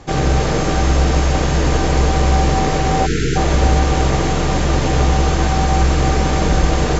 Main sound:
fan